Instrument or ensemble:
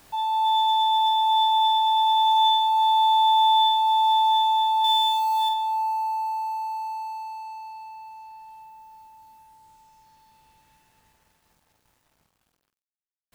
vibraphone